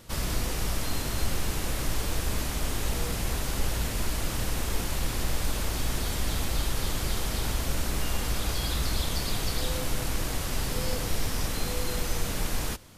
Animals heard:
Black-throated Green Warbler, Mourning Dove, Ovenbird